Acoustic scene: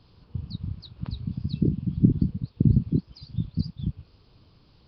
park